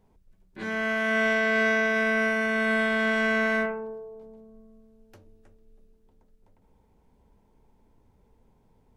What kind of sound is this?
Cello - A3 - other
Part of the Good-sounds dataset of monophonic instrumental sounds.
instrument::cello
note::A
octave::3
midi note::45
good-sounds-id::444
dynamic_level::mf
Recorded for experimental purposes
neumann-U87, single-note, cello, multisample, A3, good-sounds